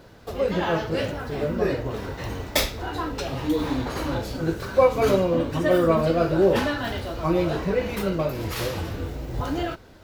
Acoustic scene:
restaurant